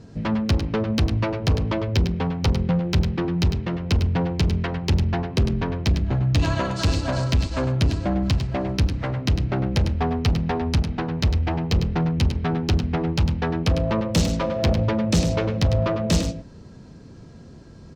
Tecno pop base and guitar 2.
Synths:Ableton live,Silenth1,Kontakt.
rhythm, track, electric, original, synth-bass, pop, metal, loop, clean, chord, Tecno, quantized